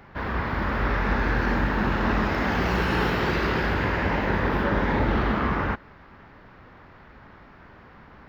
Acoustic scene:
street